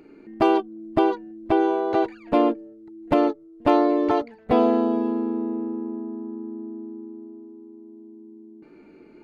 guitar chord rhytam 2
fusion, pattern, guitar, acid, groovie, funk, licks, jazz, jazzy